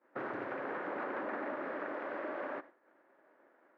The Great Song of Summer Rain - STEREO
The whole "song" of a great summer thunder-storm. Extrem stereo of two microphones 2 metres appart.
Thunder, urban-recording, nature, Wind, Rain, outdoor, field-recording